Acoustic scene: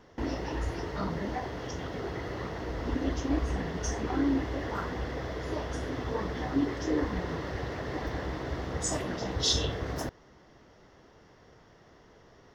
subway